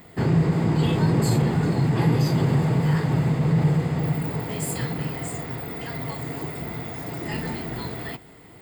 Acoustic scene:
subway